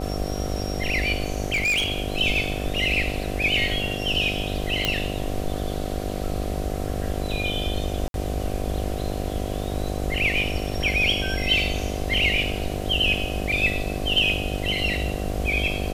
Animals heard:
American Robin, Black-throated Green Warbler, Eastern Wood pewee, Wood Thrush